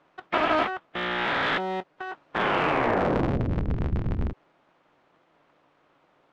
dkustic 081017 01 electronic rf cable tester Remix
electro, diminuendo, electronic, buzz, beep, hum